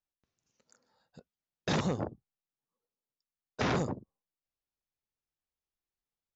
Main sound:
cough